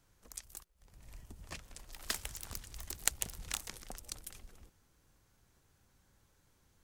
Some pebbles rolling down in a quarry.
Sennheiser MKH 418.